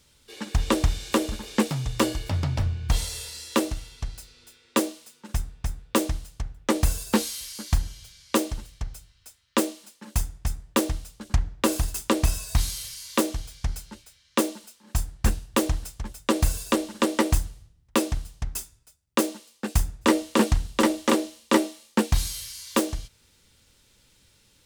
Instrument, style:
drum kit, funk